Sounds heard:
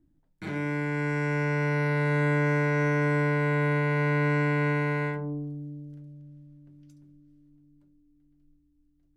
bowed string instrument, musical instrument, music